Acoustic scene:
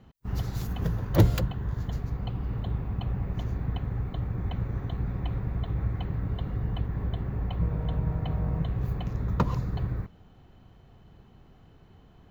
car